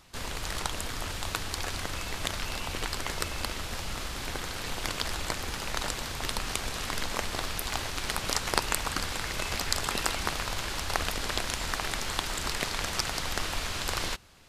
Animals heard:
American Robin